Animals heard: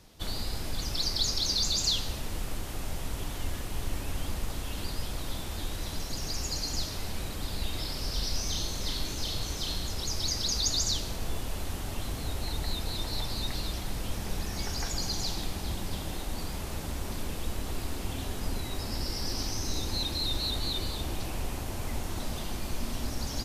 Black-throated Blue Warbler, Chestnut-sided Warbler, Eastern Wood pewee, Ovenbird, Wood Thrush